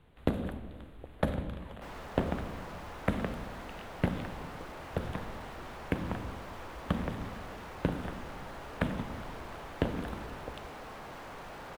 Askeleet salissa / Echoing steps in a hall back and forth, boots with metal heels, stony floor
Mies kävelee rauhallisesti edestakaisin nahkasaappailla, metallikannat, linnan kaikuvan salin kivilattialla. Välillä kääntymiset.
Paikka/Place: Suomi / Finland / Hämeenlinna
Aika/Date: 25.11.1991